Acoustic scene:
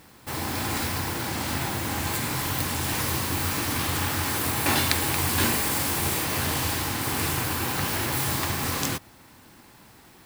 restaurant